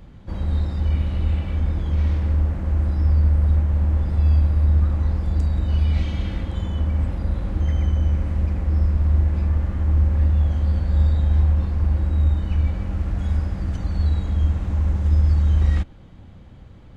Yes, another recording of harbour sounds. Again Ijmuiden in the Netherlands, again at the same spot (because of the seagulls) and again very atmospheric and totally different from the recordings I did at the same spot. Shure WL 183 microphones, a FEL preamp into an iriver ihp-120. October 2008.